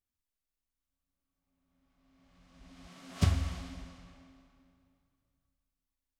Drum Hit 1 FF038
1 solo beat on a drum. Build-up and then quick beat. Air movement. Medium pitch.
Drum-hit, Drum